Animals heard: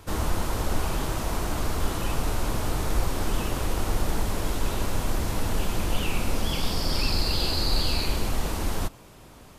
Pine Warbler, Red-eyed Vireo, Scarlet Tanager